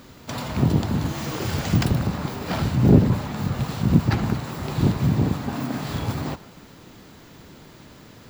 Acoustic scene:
residential area